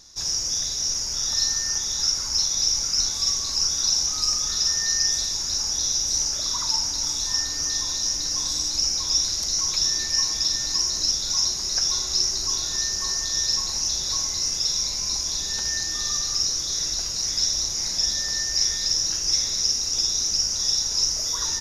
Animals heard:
Collared Trogon, Gray Antbird, Hauxwell's Thrush, Purple-throated Fruitcrow, Russet-backed Oropendola, Screaming Piha, Thrush-like Wren